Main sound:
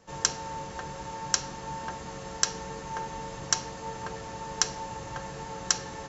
valve